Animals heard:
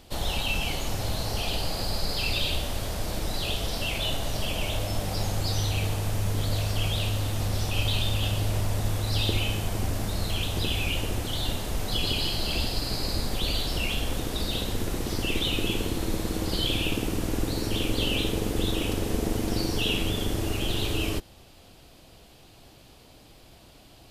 Ovenbird, Pine Warbler, Red-eyed Vireo